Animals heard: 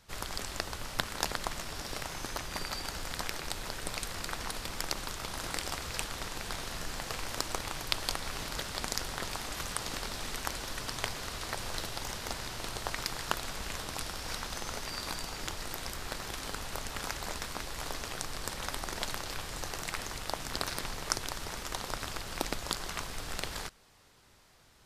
Black-throated Green Warbler